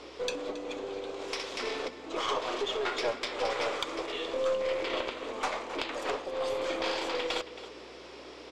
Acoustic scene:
restaurant